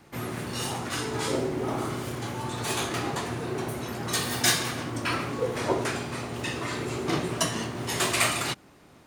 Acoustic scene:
restaurant